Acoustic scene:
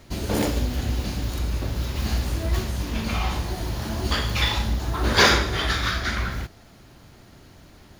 restaurant